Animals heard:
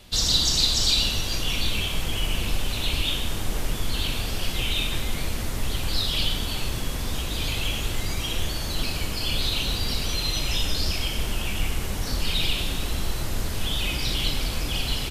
Black-and-white Warbler, Eastern Wood pewee, Ovenbird, Red-eyed Vireo, Rose-breasted Grosbeak, Winter Wren